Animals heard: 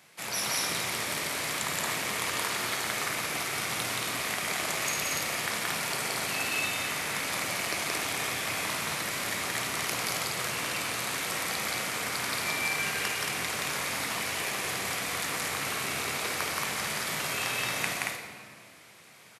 Hairy Woodpecker, Wood Thrush